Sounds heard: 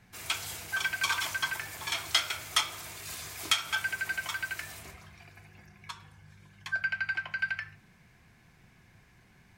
cutlery dishes, phone ringing, running water